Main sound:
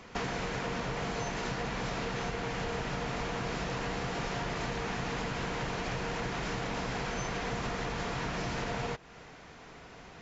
fan